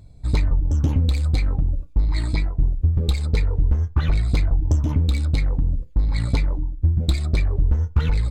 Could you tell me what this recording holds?
Bass Loop at 105 bpm created with Spectrasonics Stylus RMX. Recorded in Ableton Live 8.2.1.
105-bpm, bass